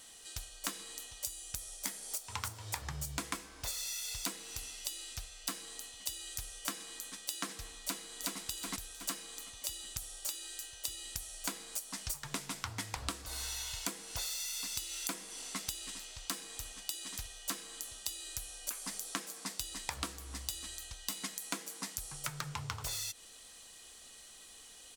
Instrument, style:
drum kit, funk